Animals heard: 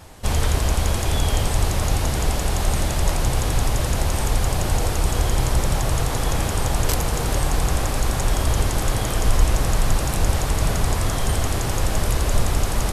Blue Jay